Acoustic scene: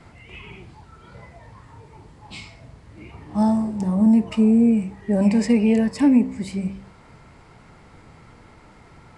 park